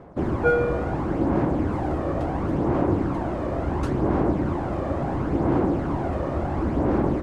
Aircraft (747-400), Interior, Midflight
747-400 passenger jet, interior, midflight.
Recorded on Tascam DR-40.